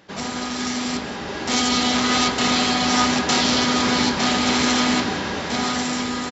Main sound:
slide rail